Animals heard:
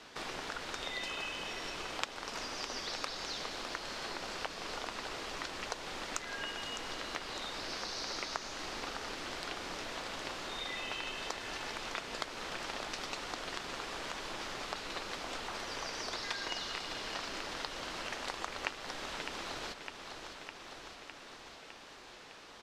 Black-throated Blue Warbler, Chestnut-sided Warbler, Wood Thrush